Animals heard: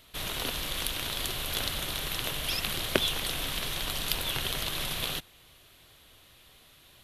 Hawaii Amakihi